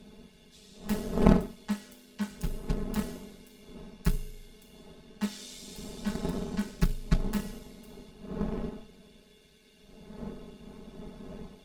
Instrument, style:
drum kit, rock